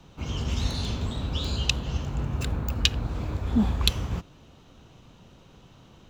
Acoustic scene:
park